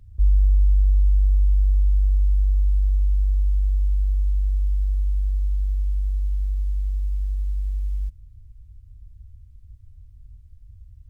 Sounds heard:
piano, keyboard (musical), musical instrument, music